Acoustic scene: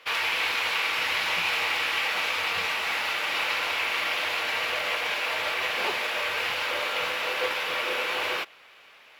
restroom